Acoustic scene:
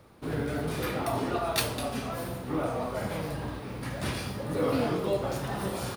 restaurant